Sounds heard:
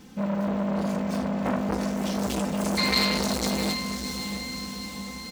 microwave, phone ringing, running water